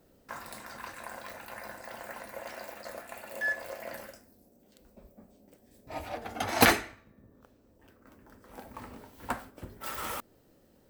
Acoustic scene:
kitchen